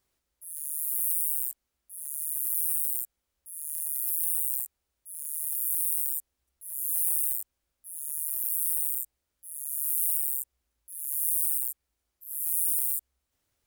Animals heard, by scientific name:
Uromenus rugosicollis